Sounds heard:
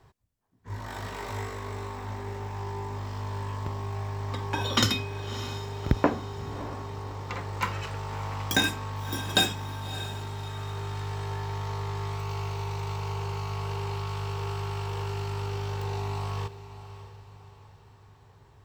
coffee machine, cutlery dishes